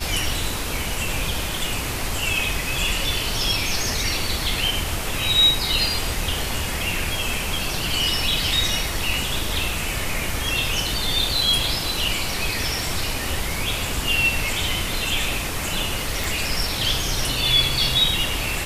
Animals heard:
American Robin, Hermit Thrush, Hermit Warbler